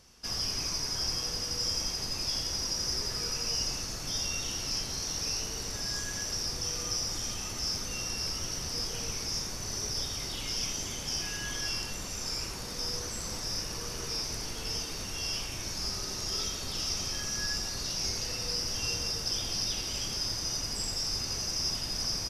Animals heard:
Black-billed Thrush, Buff-throated Saltator, Striped Cuckoo, Thrush-like Wren, Undulated Tinamou, White-winged Becard